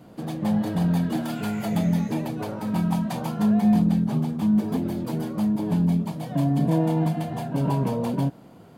Musicians Jamaa el Fna Everning 1
Evening Atmosphere with street musicians on the buisy place Jamaa el Fna in Marrakech Marokko.
african, Atmosphere, el, Fna, Jamaa, Marokko, Marrakech, Music, north, Public, Travel